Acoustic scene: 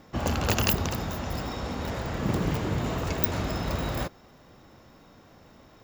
subway station